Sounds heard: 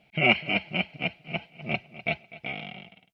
laughter, human voice